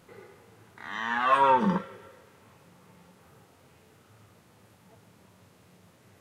Czech Bohemia Deer Close
Deer calling and rutting in Czech Republic Bohemia area
Close up
deer, gutteral, countryside, animal, field-recording, nature, creepy